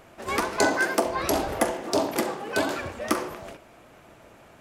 Masons are recorded here in the act of restoring the bright red sandstone stonework of Jodha Bai's palace in the ancient abandoned city of Fatehpur Sikri (1570), Uttar Pradesh, India
A UNESCO World Heritage site, the city was abandoned around 1585 due to a general lack of available water in the area.
mini-disc, A/D, sound forge process